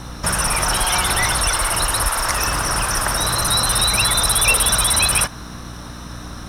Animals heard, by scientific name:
Diceroprocta vitripennis